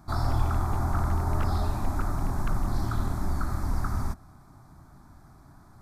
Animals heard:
Black-throated Blue Warbler, Eastern Chipmunk, Red-eyed Vireo